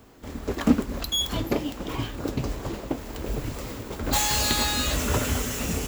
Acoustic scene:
bus